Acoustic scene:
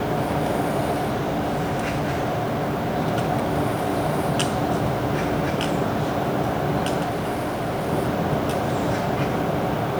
park